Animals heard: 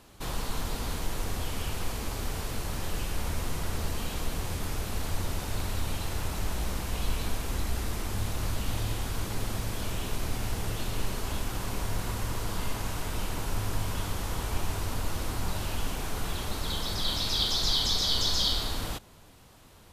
Ovenbird, Red-eyed Vireo